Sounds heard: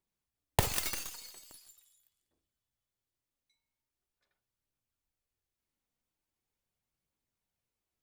shatter, glass